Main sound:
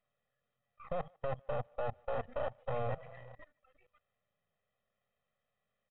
laughter